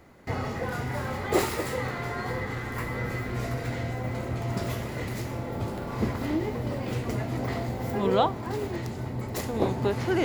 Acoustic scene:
crowded indoor